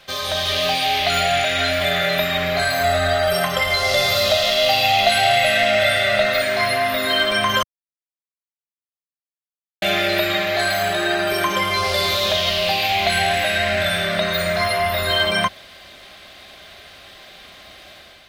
Ethereal Orchestra used in Kontakt.
My Original Track: